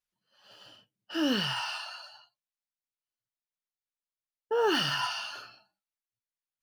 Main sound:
sigh